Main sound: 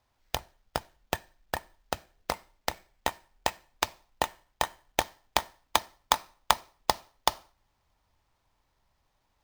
hammer